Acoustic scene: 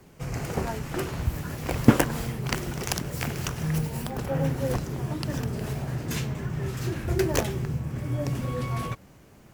subway station